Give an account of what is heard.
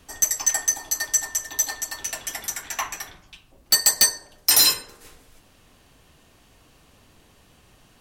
The sound of a hot drink being poured and stirred
coffee, pouring, tea